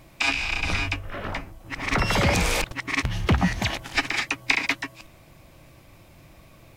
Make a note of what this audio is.
SoMaR BioTeK 99
Travel to the depths of Parallel Worlds to bring you these 100 sounds never heard before...
They will hear sounds of the flight of strange birds if they can be called that, of strangely shaped beings that emitted sounds I do not know where, of echoes coming from, who knows one.
The ship that I take with me is the Sirius Quasimodo Works Station, the fuel to be able to move the ship and transport me is BioTek the Audacity travel recording log Enjoy it; =)
PS: I have to give up the pills they produce a weird effect on me jajajajaja
from, Other, Sounds